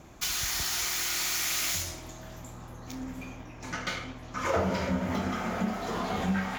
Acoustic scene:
restroom